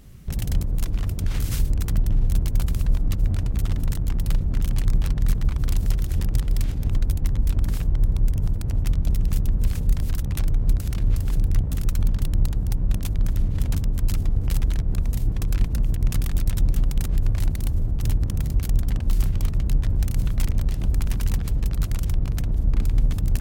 Synthetic Fire Effect
This sound is a fully artificial fire effect made in Pure Data and is based on an example in Andy Farnells book Designing Sound. It's made by filtering and modulating white noise (subtractive synthesis). I've modified it and made it stereo. After writing it into a file I made some edits (start/end fade etc.) in Sound Forge Pro. If You want to make it an eternal flame ... it's perfectly loopable ;)
PS: One advantage of synthetisis is that there are absolutely no unwanted sounds (like interfering noise one might get by recording a fire out in the field).
synthetic, atmosphere, ambiance, effect, burning, hissing, noise, crackling, sound, hiss, ambient, sfx, synth, pure-data, artificial, sound-design, fire, digital, combustion, blazing, ambience, fx